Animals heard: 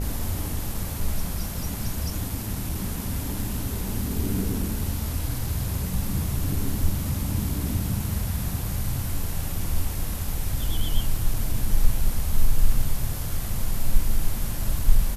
unidentified bird